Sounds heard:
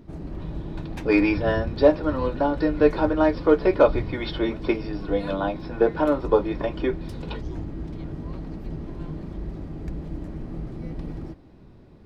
fixed-wing aircraft and airplane, aircraft, vehicle